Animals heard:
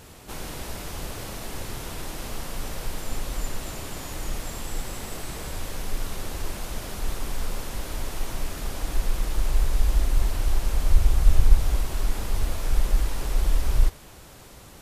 Golden-crowned Kinglet